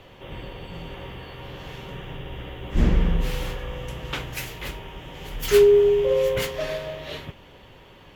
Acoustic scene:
elevator